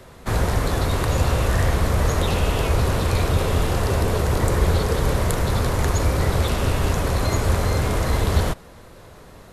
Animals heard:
Blue Jay, Red-bellied Woodpecker, Red-winged Blackbird